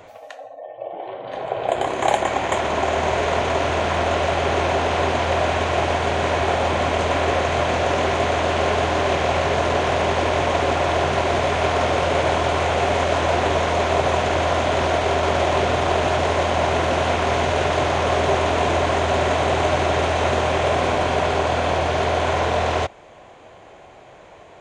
Fan heater 01
A fan heater in a bedroom.